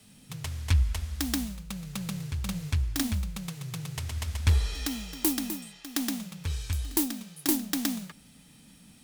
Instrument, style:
drum kit, rock